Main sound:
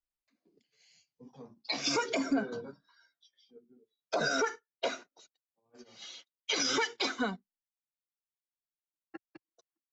cough